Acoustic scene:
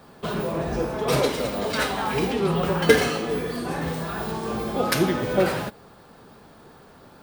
cafe